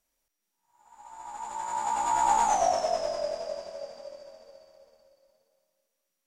granular passby. Created using Alchemy synth